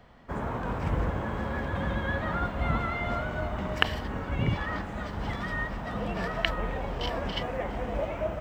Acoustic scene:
residential area